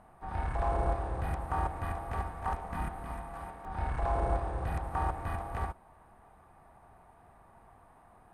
One shots and stabs for techno experimental or electronic sounds. Some loops some sound shots.